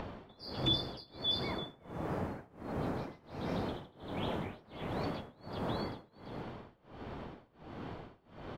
what midnight sounds like
Spring night with brids chirping in the forrest and a waterfall in the background. A little loud on the recording.
birds, night, Spring, waterfall